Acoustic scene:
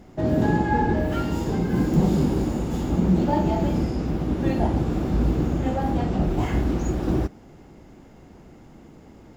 subway